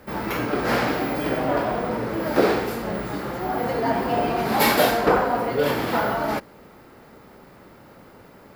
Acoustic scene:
cafe